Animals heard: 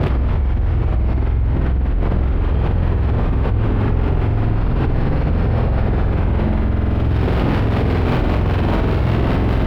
Northern Parula, Pine Warbler